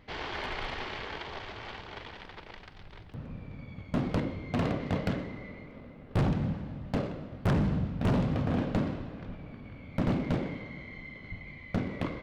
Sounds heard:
fireworks, explosion